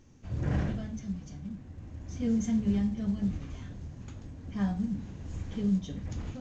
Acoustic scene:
bus